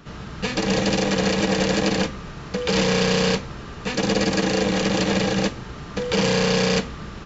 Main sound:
slide rail